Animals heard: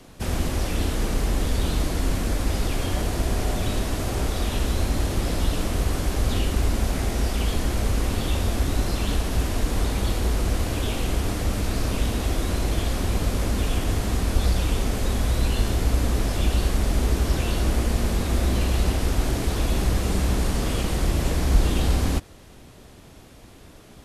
Red-eyed Vireo